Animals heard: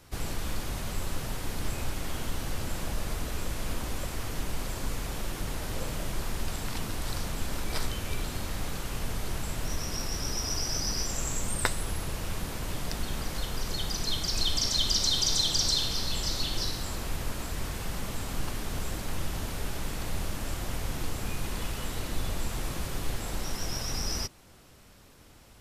Blackburnian Warbler, Hermit Thrush, Ovenbird, Swainson's Thrush